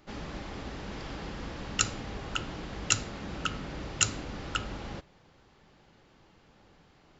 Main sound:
valve